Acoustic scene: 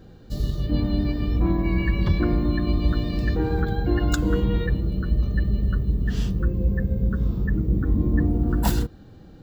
car